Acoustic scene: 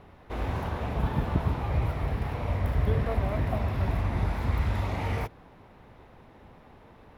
residential area